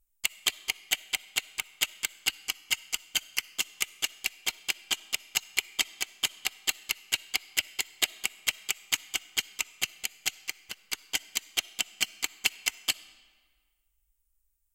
Ticking Timer 35 Sec
Ticking Timer
If you enjoyed the sound, please STAR, COMMENT, SPREAD THE WORD!🗣 It really helps!
bomb, tock, explosive-paste, timer, movie, film, tick, game, ticks, time, ticking, explosive, tick-tock, paste